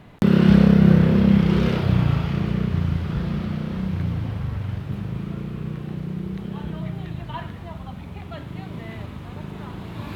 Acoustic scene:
residential area